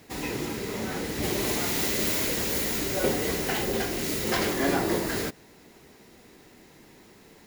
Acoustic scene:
restaurant